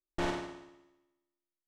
Modern Ui cancel
this is a little cancel sound effect i made for an old project, but might as well make it public. enjoy and have a good day
CANCEL, INTERFACE, MENU, MODERN, SCI-FI, UI